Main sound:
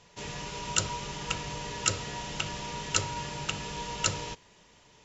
valve